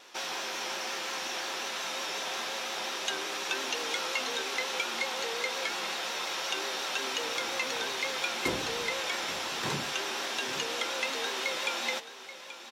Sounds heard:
phone ringing, vacuum cleaner, window open close